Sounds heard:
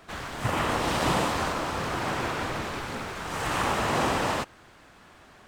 waves and surf, ocean, water